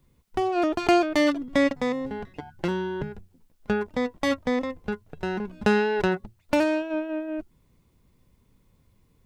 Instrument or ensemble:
acoustic guitar